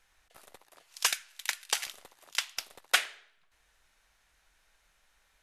JBF Squirrel Climb